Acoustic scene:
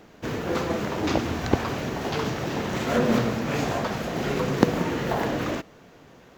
crowded indoor